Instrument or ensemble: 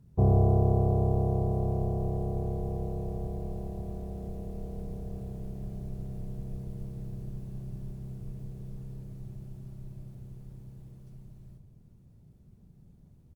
grand piano